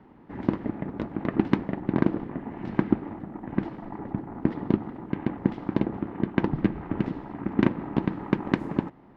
Fireworks Distant
Fireworks in the distance.
new-year, newyear, bang, pyrotechnics, atmosphere, celebration, explosions, fireworks, firework